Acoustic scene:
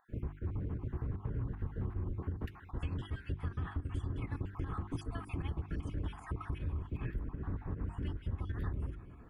car